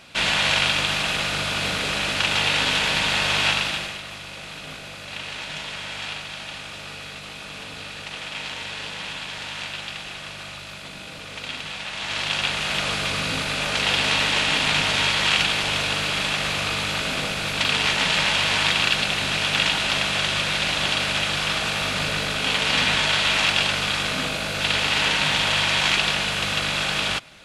This is the sound of an under-counter fridge freezer... perhaps, er, freezing something.
Freezer, Whir